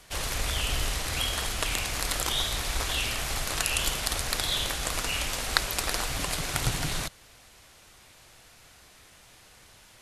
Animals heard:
Scarlet Tanager